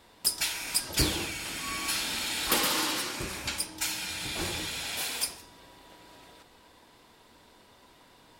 die, industrial, machine, factory, field-recording, metal, processing
die, factory, field-recording, industrial, machine, metal, processing